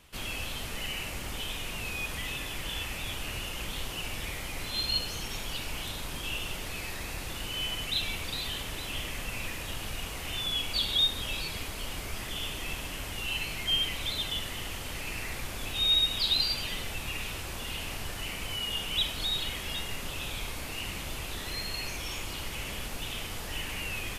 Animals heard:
American Robin, Hermit Thrush